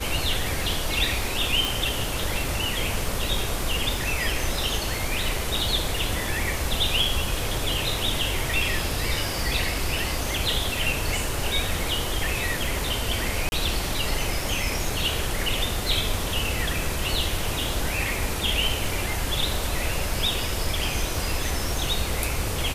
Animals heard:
Black-headed Grosbeak, Hermit Warbler, Orange-crowned Warbler